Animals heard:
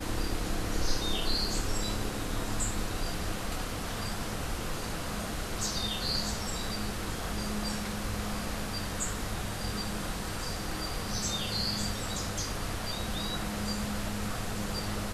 Orange-billed Nightingale-Thrush, Rufous-capped Warbler, Yellow-crowned Euphonia